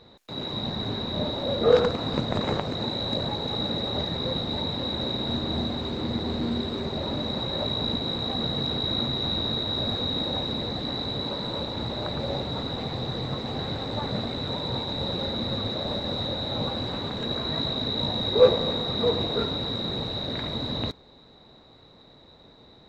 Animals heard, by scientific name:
Oecanthus dulcisonans